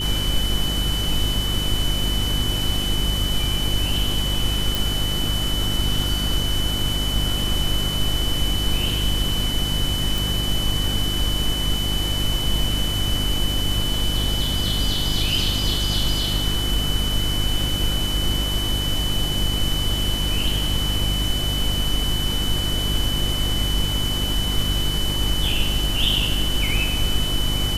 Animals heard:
Great Crested Flycatcher, Ovenbird, Scarlet Tanager